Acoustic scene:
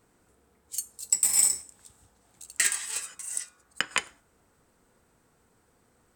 kitchen